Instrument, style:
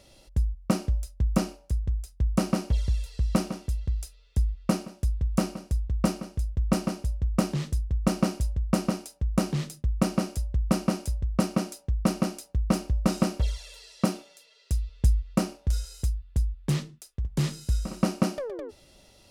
drum kit, rock